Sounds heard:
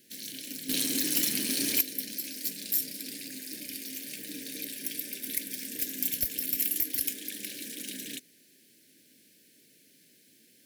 keychain, running water